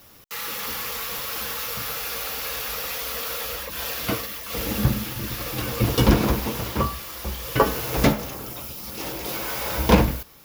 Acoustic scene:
kitchen